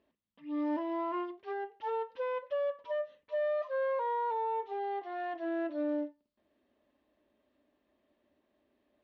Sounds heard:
wind instrument and woodwind instrument, musical instrument, music